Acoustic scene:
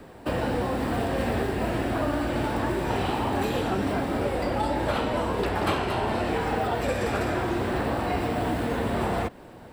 restaurant